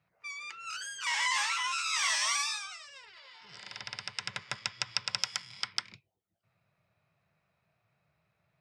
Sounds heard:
squeak, door, domestic sounds and home sounds